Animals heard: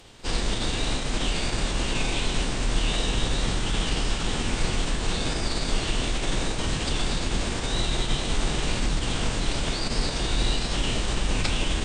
Eastern Wood-Pewee, unidentified bird